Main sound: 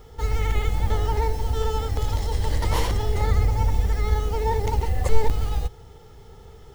mosquito